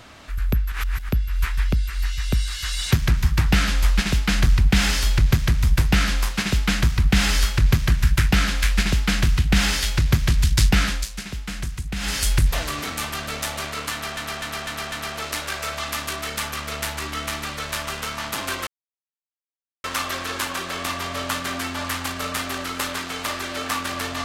cyberpunk heist
Fast paced music part of a series of concept track series called "bad sector" sci-fi
bass, cyberpunk, digital, eguitar, electronic, fast, game, heist, music, noise, payday, sub, synth